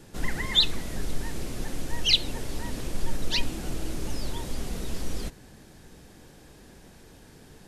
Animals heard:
Chinese Hwamei, House Finch